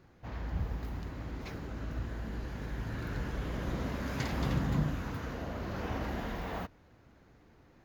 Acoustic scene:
street